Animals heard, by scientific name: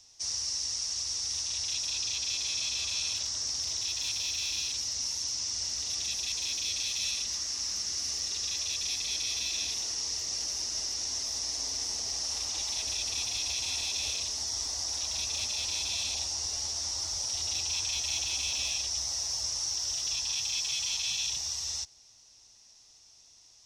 Thopha saccata